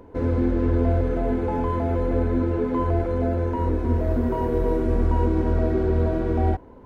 relaxation music #51
Relaxation Music for multiple purposes created by using a synthesizer and recorded with Magix studio.